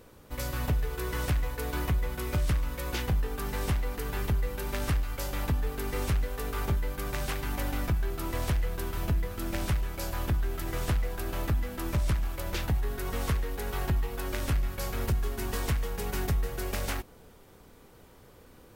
Pretty standard EDM. Created with the stock stuff in Logic Pro X as well as this drum Loop: